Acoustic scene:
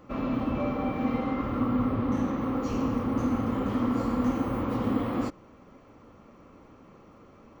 subway station